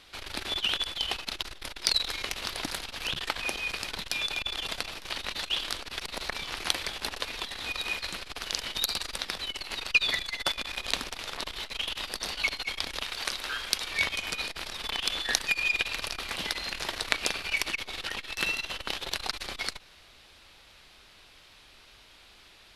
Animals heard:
Iiwi